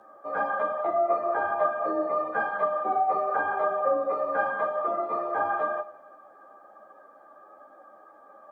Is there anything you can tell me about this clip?
Piano loops 102 octave long loop 120 bpm
120, 120bpm, bpm, free, loop, music, Piano, pianomusic, reverb, samples, simple, simplesamples